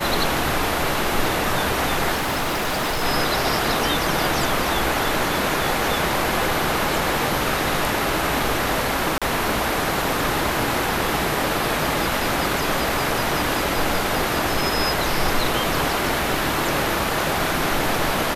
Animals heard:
American Pipit, White-crowned Sparrow, unidentified bird